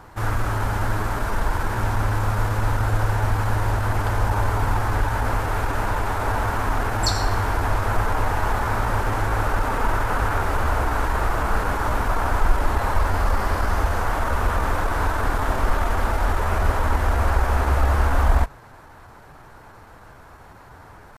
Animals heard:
Black-throated Blue Warbler